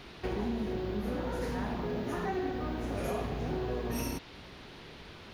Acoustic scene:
cafe